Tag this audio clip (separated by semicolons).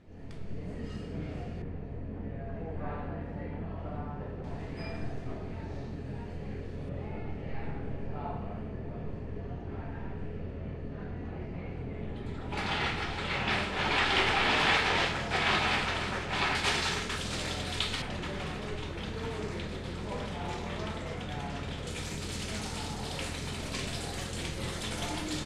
flush; Lavatory; pub; toilet; urinal